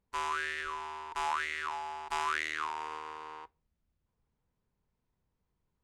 Sounds captured during some interaction between me and a mouthharp I bought in Vietnam (Sapa). Marantz PMD670 with AT825. No processing done.
mouthharp, harp, metal, metallic